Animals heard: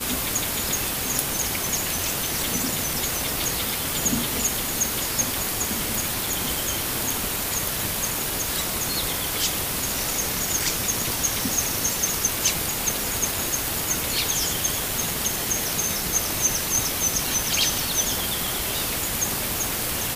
Mouse-colored Penduline-Tit